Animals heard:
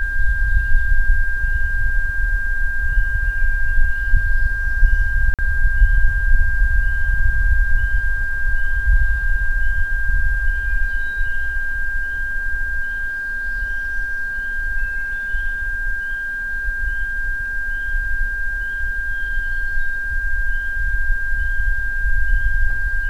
Hermit Thrush, Northern Parula, Ovenbird